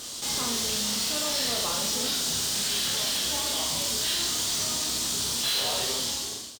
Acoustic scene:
restaurant